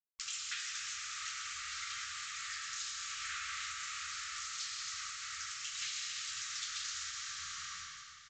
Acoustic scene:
restroom